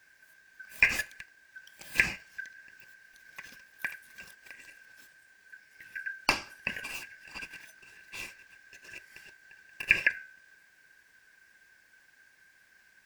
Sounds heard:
cutlery dishes